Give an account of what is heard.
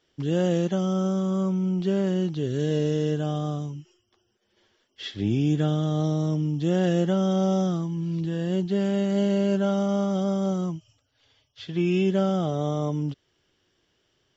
Shri Rama jai Rama jai jai Rama
Rama was an incarnation of Lord Vishnu who descended on the earth to annihilate demons and establish the path of Dharma. Ram is a very popular mantra chanted since ages by the Hindus with devotion, faith and surrender. Lord Hanuman is the epitome of devotion to Lord Sriram. He championed the chanting of Ram Nam constantly at all times. Chanting Ram Nam is the ultimate way to get all the desires fulfilled and move towards liberation or Moksha. Here is a collection of ram mantras and their benefits.
Thanku love you all
bhajhan, Hindu, Shri-Rama